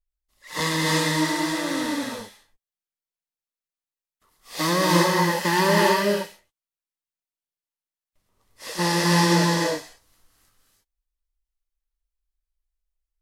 09 - Nose blow paper towel
CZ, Czech, nose, nose-blowing, Pansk, Panska, towel